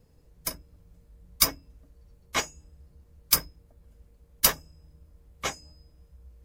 Sonido de un tubo contra un anillo.